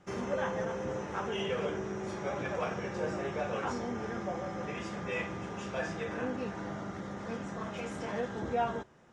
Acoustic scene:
subway